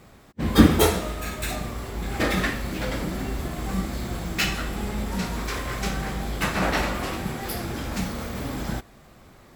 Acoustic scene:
cafe